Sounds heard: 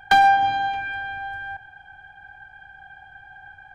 piano, keyboard (musical), musical instrument, music